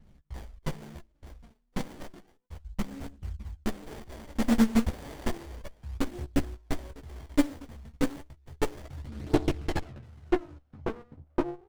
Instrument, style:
drum kit, rock